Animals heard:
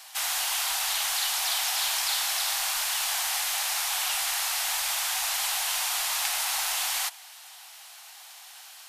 Ovenbird, Red-eyed Vireo